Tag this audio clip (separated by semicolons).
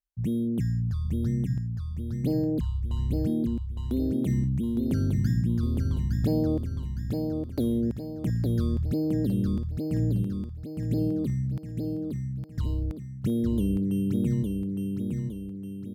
Arpeggiator; Arpio5; Synth